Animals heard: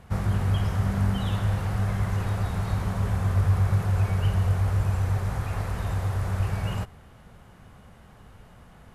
Baltimore Oriole